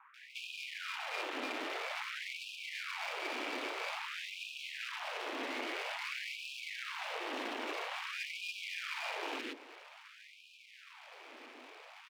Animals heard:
Tufted Titmouse